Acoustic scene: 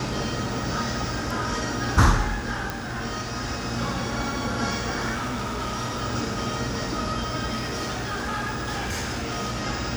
cafe